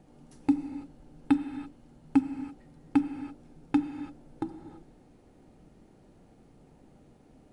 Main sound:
drip